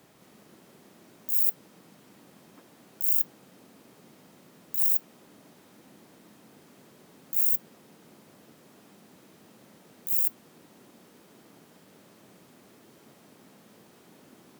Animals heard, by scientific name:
Pseudosubria bispinosa